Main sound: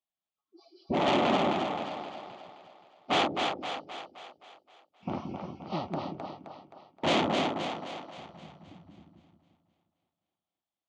sniff